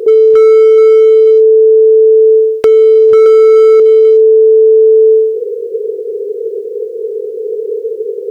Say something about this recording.
Sound with echo which augments little by little. Change of tempo and repetition (10). There is an effect which allows to melt in closing.
echo, sound